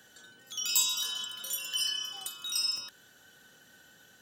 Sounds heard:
chime, bell